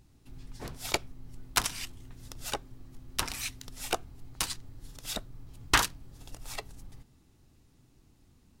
throwing cards one by one into a piece of printer paper
cards, deck, playing-cards